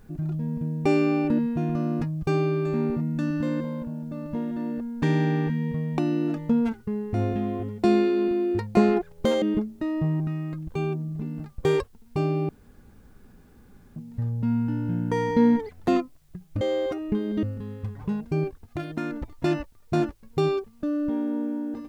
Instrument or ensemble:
acoustic guitar